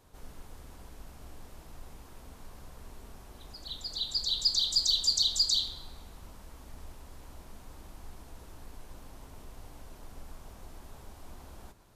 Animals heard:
Ovenbird